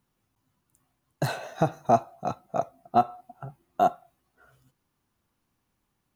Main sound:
laughter